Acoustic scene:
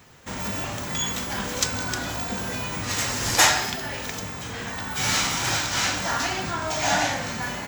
crowded indoor